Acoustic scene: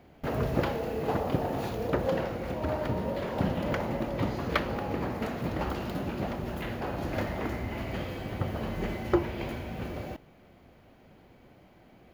subway station